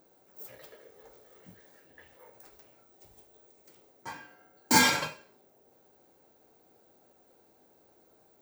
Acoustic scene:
kitchen